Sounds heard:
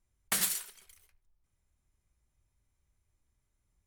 shatter, crushing, glass